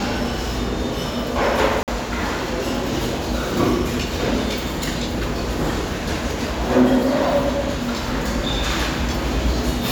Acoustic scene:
restaurant